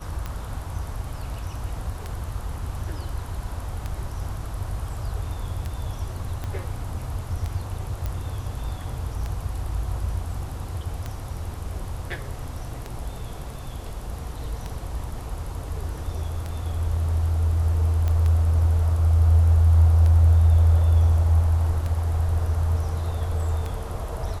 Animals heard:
American Goldfinch, American Robin, Blue Jay, Eastern Kingbird